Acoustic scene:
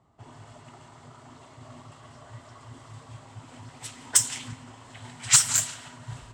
kitchen